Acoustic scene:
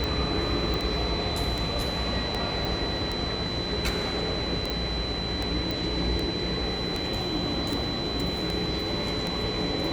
subway station